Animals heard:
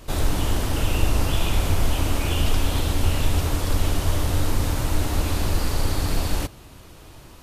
Dark-eyed Junco, Scarlet Tanager